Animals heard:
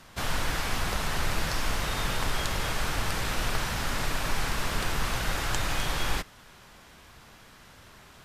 Black-capped Chickadee